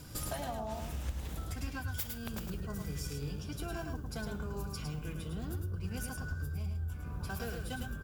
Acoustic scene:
car